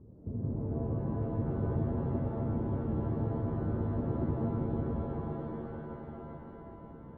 Spooky dungeon machine 1(4lrs)
The sound of a muffled creepy dungeon machine. You can imagine hearing it through a small window in the masonry. Enjoy it. If it does not bother you, share links to your work where this sound was used.
Note: audio quality is always better when downloaded.